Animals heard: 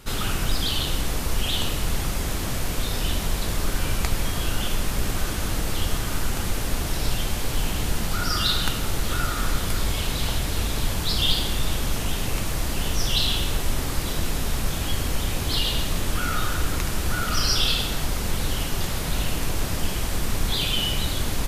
American Crow, Ovenbird, Red-eyed Vireo